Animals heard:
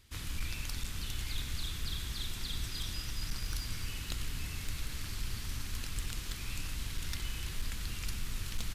American Robin, Black-throated Blue Warbler, Ovenbird, Wood Thrush, Yellow-rumped Warbler